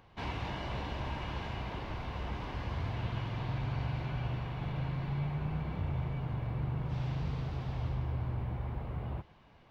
BLODIGT AT06 1
Recorded on a distance of about 10m of the railway using a MKH60 and a SoundDevices 744T HD recorder.
city-noice, commuter-train, railway, railway-ambience, trains